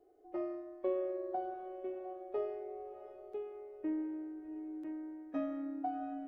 sad rpg-town background
Composed as an melancholic background music theme for a rpg town.
rpg, music, thoughtful, fantasy, dreamy, video-game, melancholic, background-music, town, game